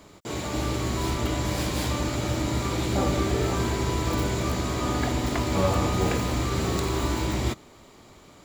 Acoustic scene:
cafe